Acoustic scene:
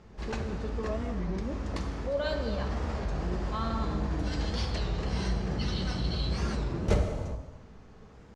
car